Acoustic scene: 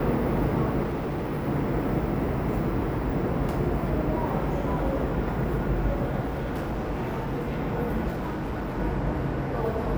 subway station